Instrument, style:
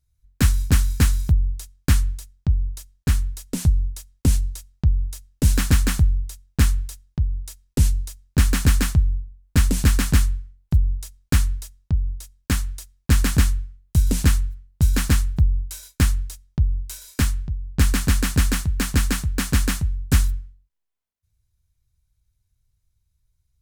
drum kit, rock